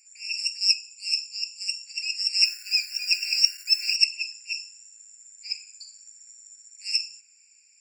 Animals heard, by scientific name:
Dendropsophus minutus, Dendropsophus nanus